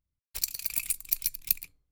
perc-rolling-machine2
Cigarette rolling machine sounds, recorded at audio technica 2035. The sound was little bit postprocessed.
wierd, perc